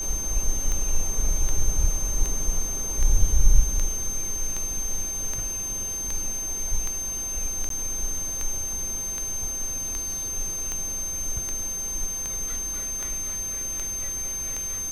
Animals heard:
Erckel's Francolin, Hawaii Amakihi, Red-billed Leiothrix